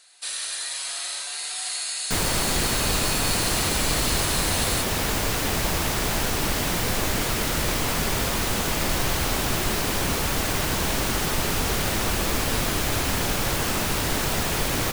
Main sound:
power saw